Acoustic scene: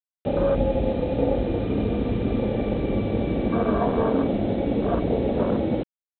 subway